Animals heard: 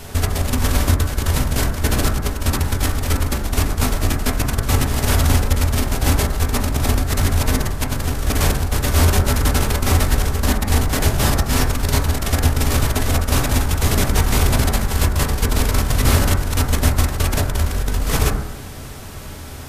Magnolia Warbler